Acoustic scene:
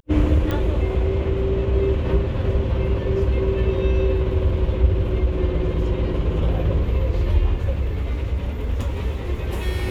bus